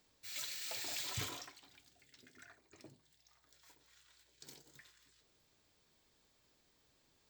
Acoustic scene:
kitchen